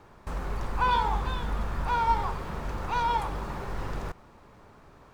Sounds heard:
gull and seagull, bird, wild animals, animal